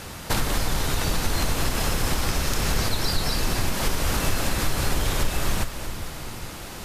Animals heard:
Magnolia Warbler, Winter Wren